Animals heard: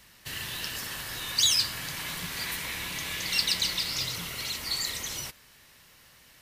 Speckled Mousebird